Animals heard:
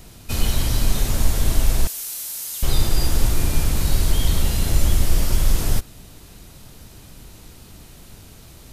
Blackburnian Warbler, Hermit Thrush, Red-eyed Vireo